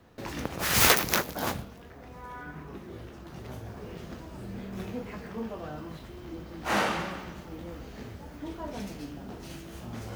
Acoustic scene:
crowded indoor